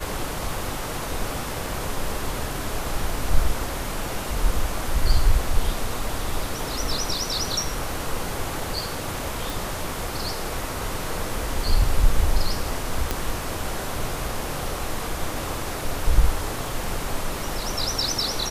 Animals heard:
Dusky Flycatcher, MacGillivray's Warbler